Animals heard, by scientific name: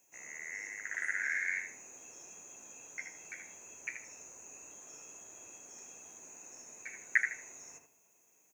Pithecopus azureus